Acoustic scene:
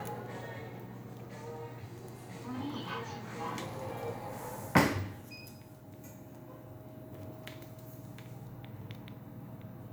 elevator